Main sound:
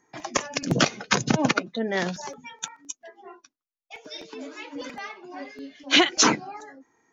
sneeze